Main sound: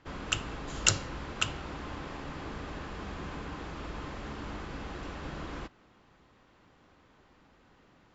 valve